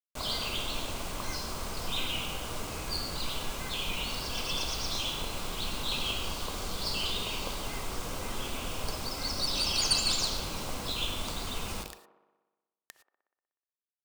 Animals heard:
Black-throated Blue Warbler, Chestnut-sided Warbler, Red-eyed Vireo